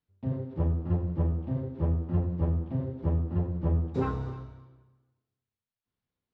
Enjoy the use of our sound effects in your own projects! Be creative and make a great project!
animation, background, background-sound, blasts, boom, cartoon, cinematic, comedian, comic, comical, droll, fairy, film, fun, funny, guns, hollywood, joke, joking, movie, odd, orchestral, peculiar, Rockets, shot, toon